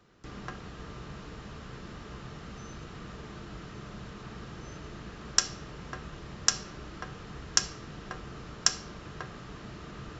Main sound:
valve